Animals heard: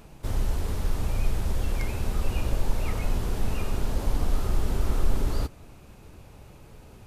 American Robin, Eastern Wood pewee